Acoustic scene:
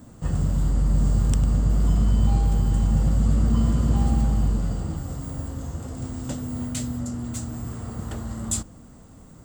bus